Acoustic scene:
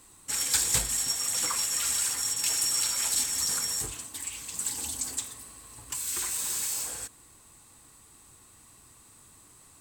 kitchen